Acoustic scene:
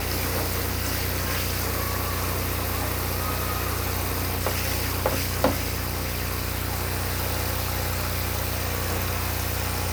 restroom